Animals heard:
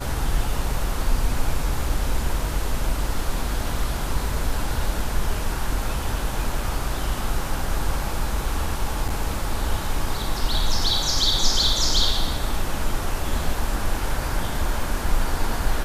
Ovenbird